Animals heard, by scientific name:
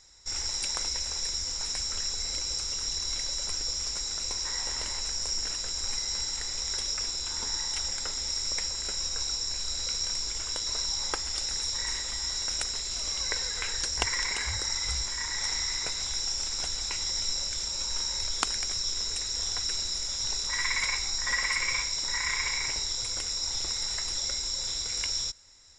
Boana albopunctata, Dendropsophus cruzi